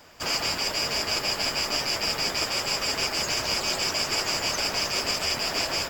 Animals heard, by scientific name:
Cicada orni